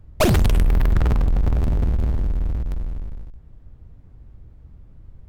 mag explosion
8, bit, explosion, game, SFX